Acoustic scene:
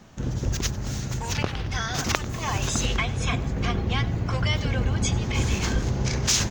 car